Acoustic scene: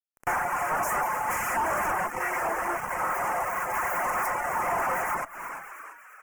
crowded indoor